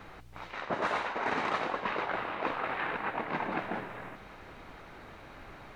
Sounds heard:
thunder, thunderstorm